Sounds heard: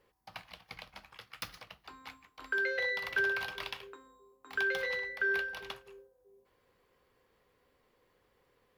keyboard typing, phone ringing